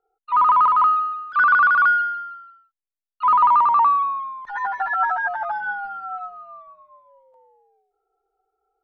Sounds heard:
ringtone, telephone, alarm